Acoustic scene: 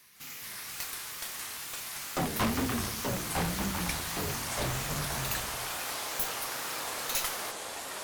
kitchen